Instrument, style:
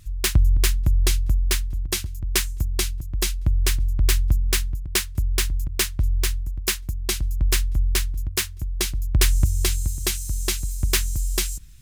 drum kit, punk